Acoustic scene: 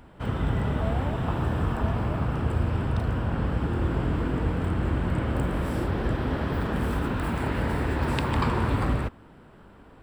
residential area